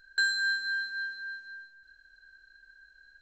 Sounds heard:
ringtone, bell, telephone, alarm